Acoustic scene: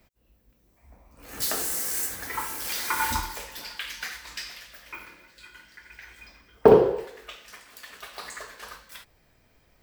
restroom